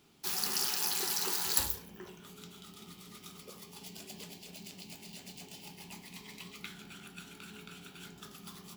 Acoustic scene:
restroom